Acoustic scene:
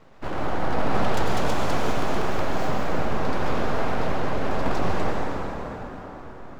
subway station